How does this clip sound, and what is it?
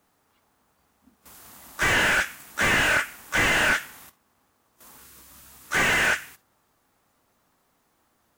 crow rington 16b
rington, crowing, crow